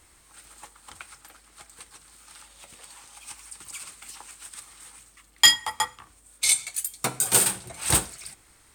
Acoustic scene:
kitchen